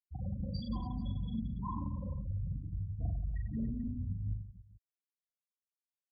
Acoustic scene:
elevator